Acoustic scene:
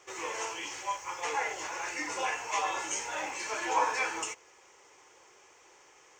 crowded indoor